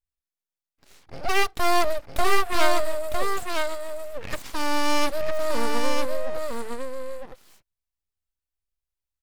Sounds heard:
female singing, singing, human voice